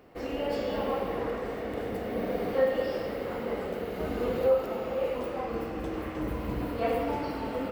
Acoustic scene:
subway station